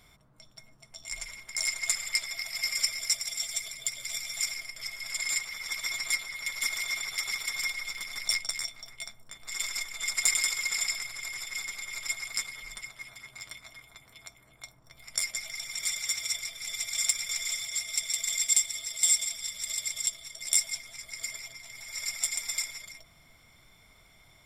A glass marble spun in a small clay pot.